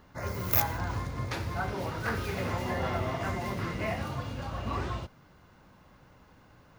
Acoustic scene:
crowded indoor